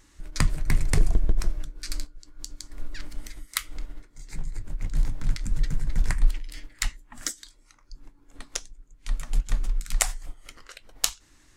Me cutting through a plastic ID card with a piece of the same card. Sounds pretty cool.
grind, plastic, serrated